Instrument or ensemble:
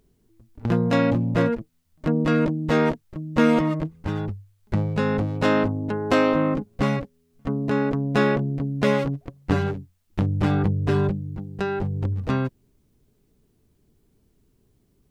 acoustic guitar